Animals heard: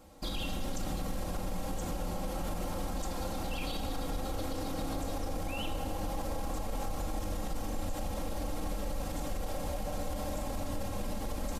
Blackburnian Warbler, Great Crested Flycatcher, Red-eyed Vireo, Unknown Mammal